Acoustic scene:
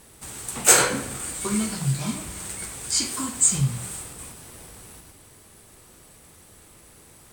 elevator